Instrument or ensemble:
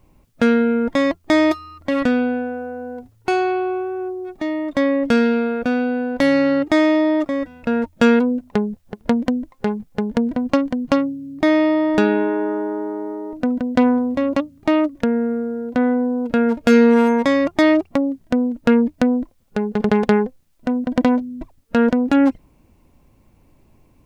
acoustic guitar